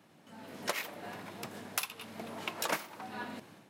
20141126 cashbox H2nextXY
Sound Description: Kasse öffnen, Geld, schließen
Recording Device: Zoom H2next with xy-capsule
Location: Universität zu Köln, Humanwissenschaftliche Fakultät, HF 216 (EG, Cafeteria)
Lat: 6.92
Lon: 50.933889
Date Recorded: 2014-11-26
Recorded by: Saskia Kempf and edited by: Tim Meyer
Field-Recording, Cologne